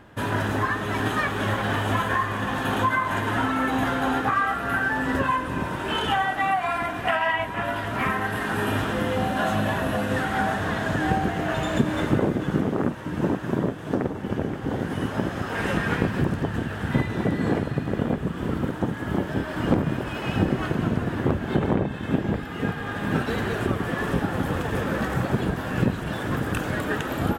Walk from Nanjing Road East To Peoples Square in Shanghai. Recorded on a Canon D550 camera.